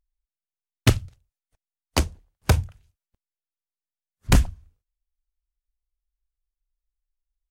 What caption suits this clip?
5 Bat Hits
5 foley hits, wooden bat-on-zombie
foley, meat, hit, dead-season, bat, percussion